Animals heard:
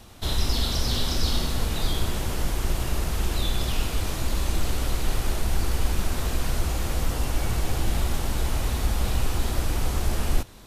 Blue-headed Vireo, Ovenbird, Wood Thrush